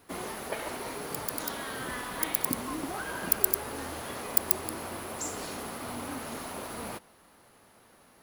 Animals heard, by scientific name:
Barbitistes serricauda